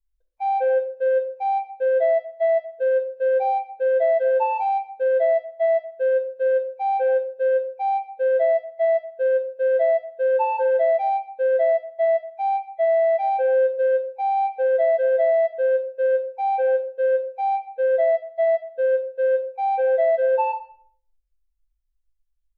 Pixel Flute Melody Loop
Useful for happy area and shops in pixel games
Thank you for the effort.
pixel, ocarina, flute, melody, music, happy, loop, game